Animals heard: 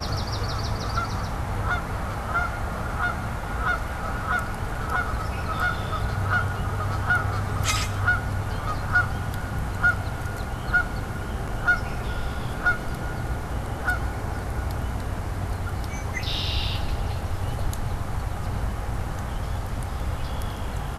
American Goldfinch, Canada Goose, Common Grackle, Red-winged Blackbird, Swamp Sparrow